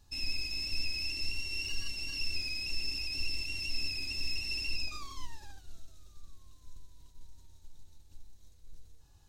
I was making sound fx for a comedy sketch and wanted a whistling kettle.I'd just bought one for my own kitchen so here it is!.Coming to the boil, whistling and then quietening down as the gas is switched off.
cooking, kettle, boiling, kitchen